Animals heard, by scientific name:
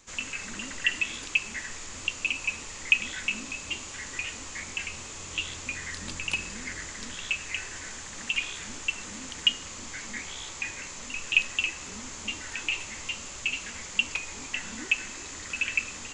Leptodactylus latrans, Scinax perereca, Sphaenorhynchus surdus